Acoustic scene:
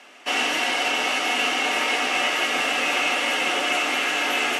restroom